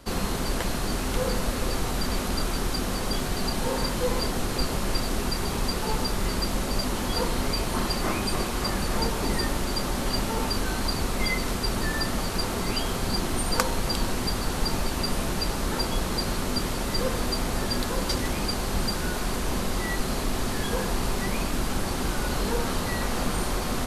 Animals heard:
Yellow-backed Oriole